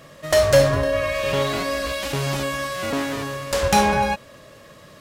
Has a kind of gentle urgency about it.
I call it a "music short" (just under a minute) not sure if there is a better way to tag, probably suitable for game sound . but do whatever you like with it!
gaming, loop, music, short, synth, synthesiser